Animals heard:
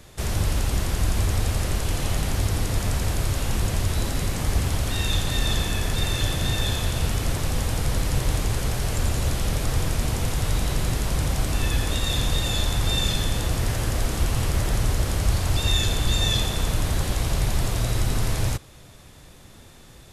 Blue Jay